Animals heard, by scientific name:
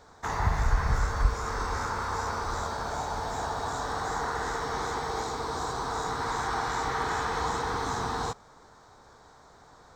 Megatibicen pronotalis